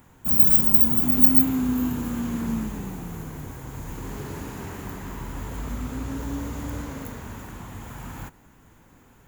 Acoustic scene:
street